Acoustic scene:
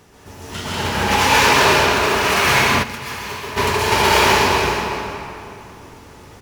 cafe